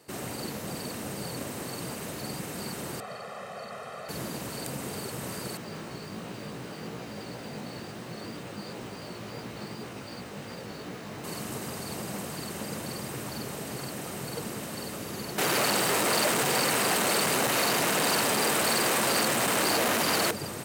This is a field recording of a weedy area next to an irrigation ditch, west of Scottsbluff, Nebraska, during the total solar eclipse of August 21, 2017. It is divided into 5 snippets recorded before, during, and after totality. There isn't much difference, or what difference is there is more explained by variations in individual noise-makers (birds flitted about the area, sometimes being close enough to be audible, other times not, etc.).
Segment 1 (41 sec) starts about 55 minutes before totality. This is at about 10:50 AM.
Segment 2 (76 sec) starts about 9 minutes before totality; getting fairly dark.
Segment 3 (80 sec) starts just before the onset of totality and continues into it -- around 11:45 or so, totally dark (or at least, as dark as it gets during a total solar eclipse). You can hear some people's exclaimations in the background -- they were actually very far away.